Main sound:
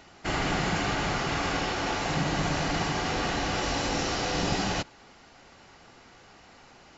fan